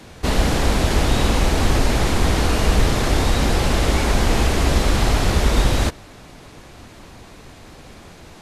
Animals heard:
Eastern Wood-Pewee